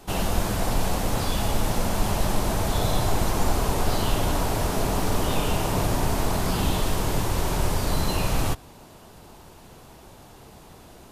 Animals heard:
Broad-winged Hawk, Red-eyed Vireo